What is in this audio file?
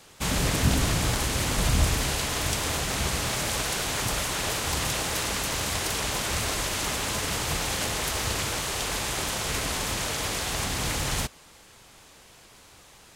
Thunder Storm Nonstop Thunder
A very energetic thunderstorm recorded outside. The thunder is almost nonstop.
2 Primo EM172 Mic Capsules -> Zoom H1 Recorder